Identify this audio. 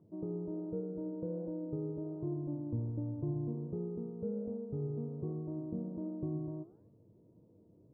A short Bach-like improvisation I made with a digital piano sound from Fabfilter's 'Twin 2" soft synth. No structure to the bars, unpredictable and wandering.